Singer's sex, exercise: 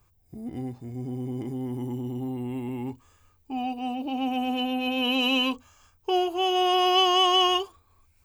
male, long tones